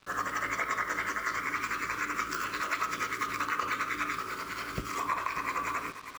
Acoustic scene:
restroom